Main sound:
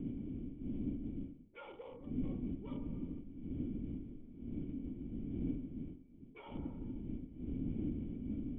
dog bark